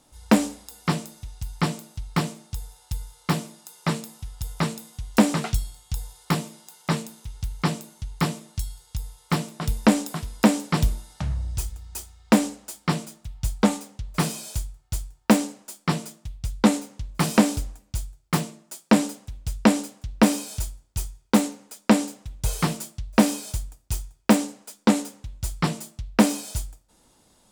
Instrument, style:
drum kit, funk